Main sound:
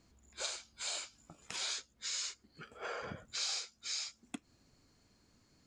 sniff